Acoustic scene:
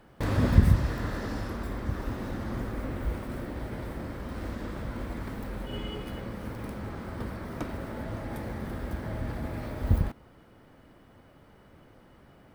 residential area